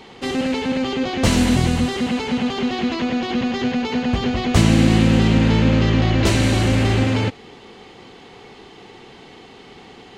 Slay the Dragon
Power metal is the magic ingredient to every dragon fight!
You can do whatever you want with this snippet.
Although I'm always interested in hearing new projects using this sample!